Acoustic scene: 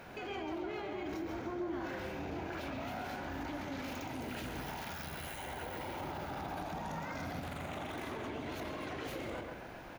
park